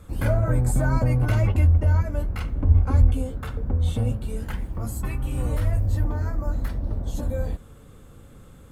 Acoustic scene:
car